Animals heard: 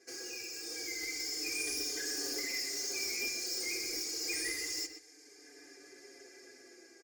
Black-faced Antthrush, Hauxwell's Thrush, Long-winged Antwren, unidentified bird